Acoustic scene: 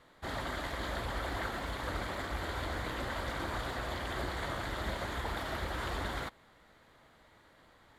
park